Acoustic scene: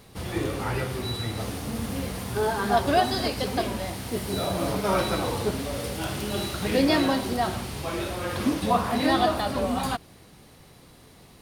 restaurant